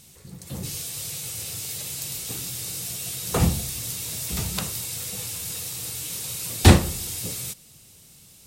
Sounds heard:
door open close, running water